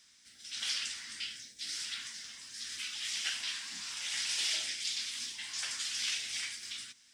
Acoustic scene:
restroom